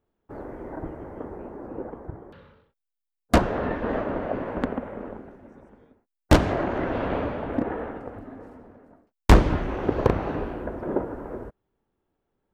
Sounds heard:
gunshot and gunfire, explosion